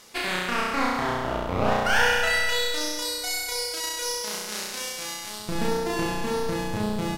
Ratatech Dark Noise tested with a VST delay. Notes played with a virtual midi sequencer implemented in Pure Data
analog-synthesizer, delay, noise